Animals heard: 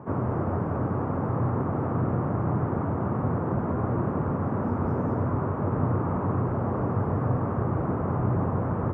Dark-eyed Junco, Magnolia Warbler, Ruffed Grouse